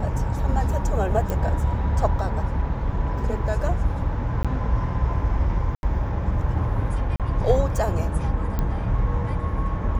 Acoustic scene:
car